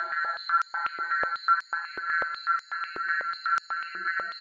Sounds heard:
brass instrument, musical instrument, music